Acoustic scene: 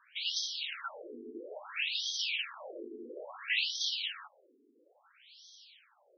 restroom